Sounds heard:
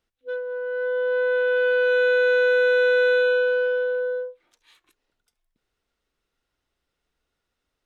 wind instrument and woodwind instrument, musical instrument, music